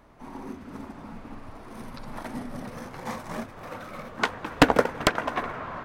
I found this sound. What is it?
skateboarders attempting tricks - take 03